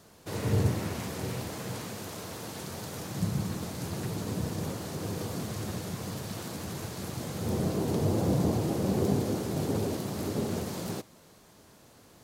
Some nice rain and thunder noises I just recorded.
The audio was recorded with a the t.bone "SC 600" with a cardiod polar pattern.
Enjoy!
Rain, thunder, noise, atmosphere, sample, ambience, ambient, free, car, field-recording